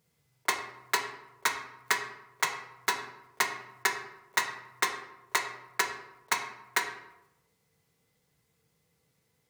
20060802.120.BPM.closet
sound of my metronome, at 120 BPM inside a closet full of clothing. This is a common metronome with plastic case, around 25 yrs old. For some reason it makes no noise at at all when you wind it up. Rode NT4 > MZ-N10 MD